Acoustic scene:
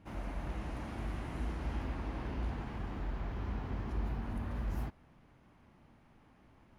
residential area